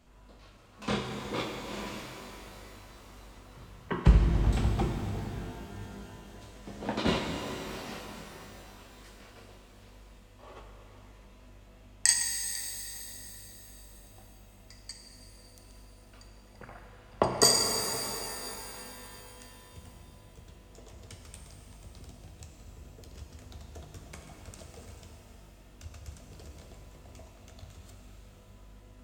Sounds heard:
cutlery dishes, keyboard typing, window open close